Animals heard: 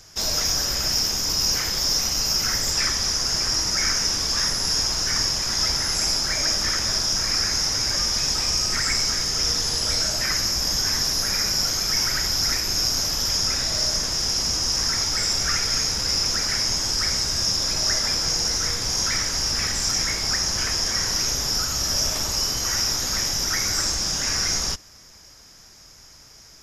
Russet-backed Oropendola, Undulated Tinamou, unidentified bird